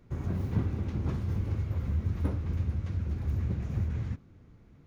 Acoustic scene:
bus